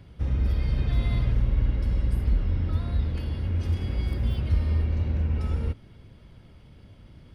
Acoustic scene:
car